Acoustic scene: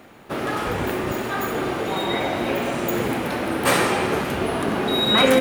subway station